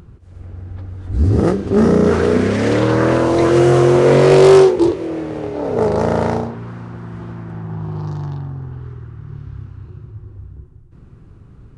Sound of a Mustang GT500. Recorded on the Roland R4 PRO with Sennheiser MKH60.
car, drive, engine, fast, GT500, mkh60, mustang, passing-by, starting, stopping